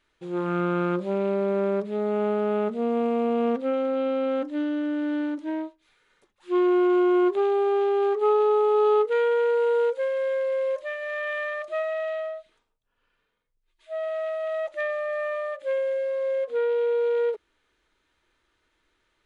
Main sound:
saxophone